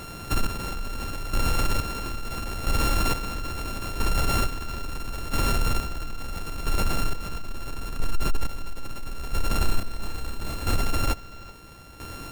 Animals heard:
Black-capped Chickadee